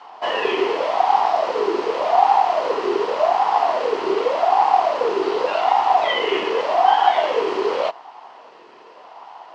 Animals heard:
American Robin, Blue-headed Vireo